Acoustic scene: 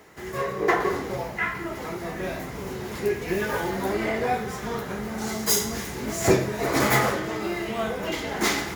crowded indoor